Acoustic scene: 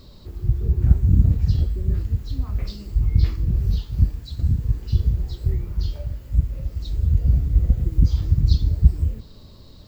park